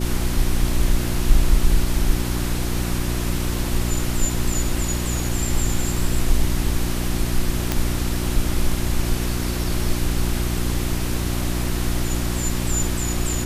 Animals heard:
Golden-crowned Kinglet, Yellow-rumped Warbler